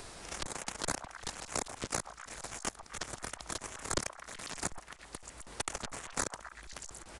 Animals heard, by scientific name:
Stauroderus scalaris